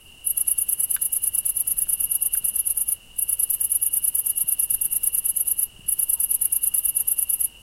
After sunset I hanged on my MP3 player on the branch of a tree and recorded the ambiance. File recorded in Kulcs (village near Dunaújváros), Hungary.
ambient, cricket, field-recording, horror, nature, night, thriller